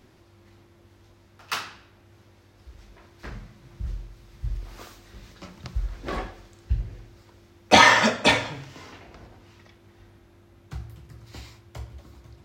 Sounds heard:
cutlery dishes, footsteps, keyboard typing, light switch